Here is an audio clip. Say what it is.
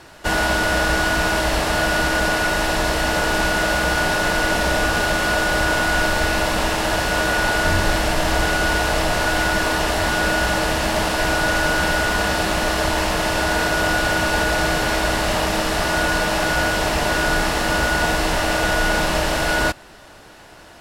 Computer server room
Fan noise from an Avid ISIS raid array
Computer, server-room, server, ambience, noise, raid-array, avid, isis